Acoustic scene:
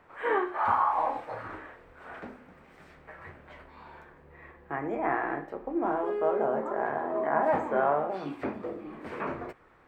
elevator